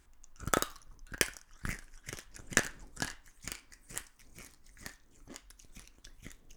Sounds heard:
chewing and mastication